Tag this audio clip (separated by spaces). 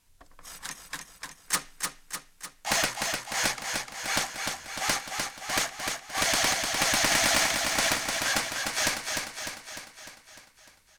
aeg Airsoft auto bb bbs cock cocked dry fire full gun loaded M14 pellet Rifle semi